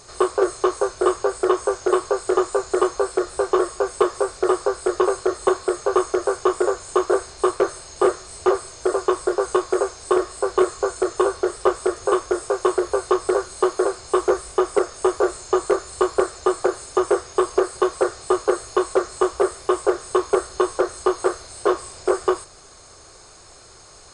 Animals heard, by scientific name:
Boana faber